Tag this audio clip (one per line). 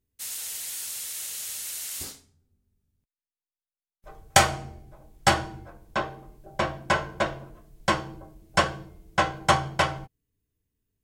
ambient
de
Industrial
metal
ntg3
R
r26
Roland
room
sounds